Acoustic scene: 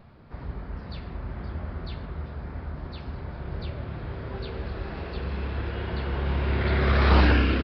residential area